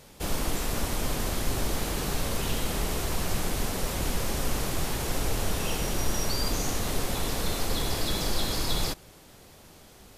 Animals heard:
Black-throated Green Warbler, Ovenbird, Red-eyed Vireo